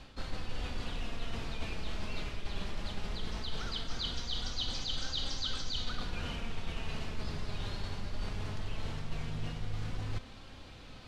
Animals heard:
American Crow, Eastern Wood pewee, Ovenbird, Red-eyed Vireo, Scarlet Tanager